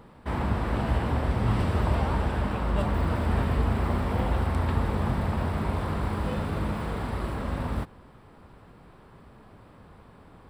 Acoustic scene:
street